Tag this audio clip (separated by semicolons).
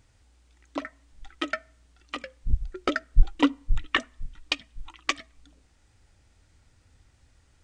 bathroom; plunger; toilet